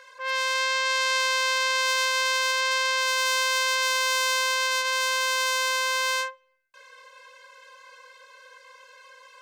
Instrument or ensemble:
trumpet in c